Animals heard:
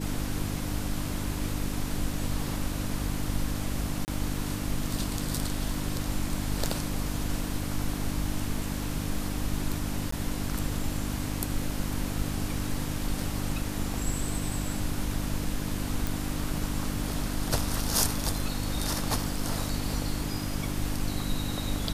Golden-crowned Kinglet, Winter Wren